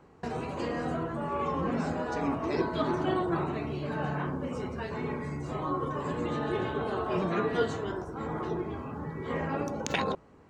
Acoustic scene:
cafe